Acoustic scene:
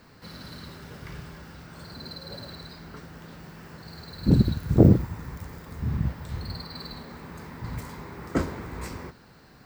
street